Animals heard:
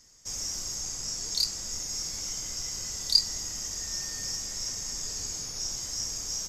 Amazonian Motmot, Rufous-fronted Antthrush